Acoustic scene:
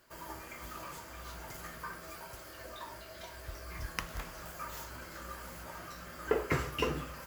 restroom